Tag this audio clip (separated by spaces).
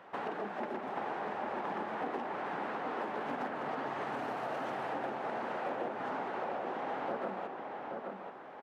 field-recording Tascam NTG4 wikiGong traffic-noise mic bridge WS6 Rode DR-100-Mk3 wind traffic noise San-Francisco Golden-Gate-Bridge road-noise